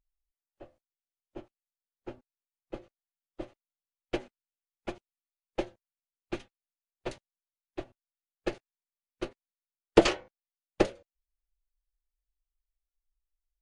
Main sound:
footsteps